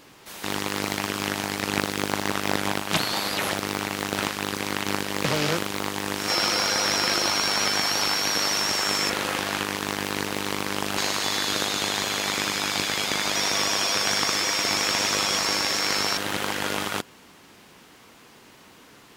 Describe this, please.
Interesting noises in the shortwave 21m band, around 14kHz.
Sounds like digital communications of some sort.
If you have a shortwave receiver, have a look and see if you can hear them.
communication, interesting, noise, radio, short-wave, strange, telecom, transmission, unidentified